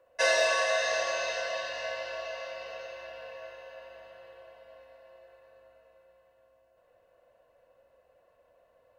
Zildjian A Custom Hi-Hat Cymbals Open Hit
Sampled off of Zildjian A-Custom Hi-Hats